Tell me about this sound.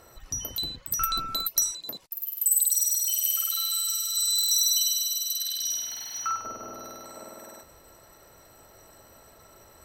I recorded 4 Gongs, then extracted 4 beats in a sample of each and processed it with the BBCut-Library in SuperCollider